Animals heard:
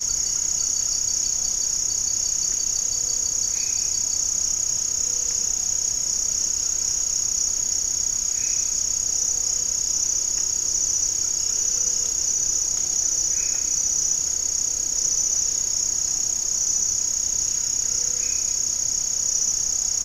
Black-faced Antthrush, Buff-breasted Wren, Gray-fronted Dove